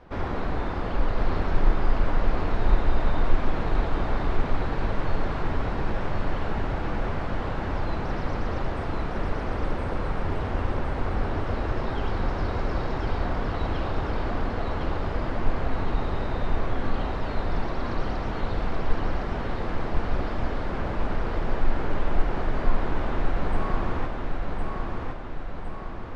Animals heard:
Black-throated Blue Warbler, Ovenbird, Red-eyed Vireo, Winter Wren